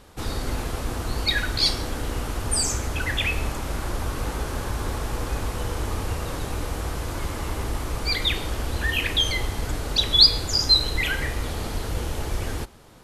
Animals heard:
Gray Catbird